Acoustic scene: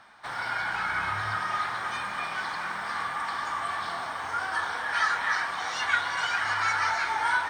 residential area